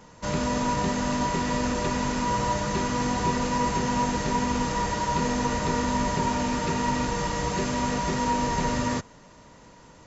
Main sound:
slide rail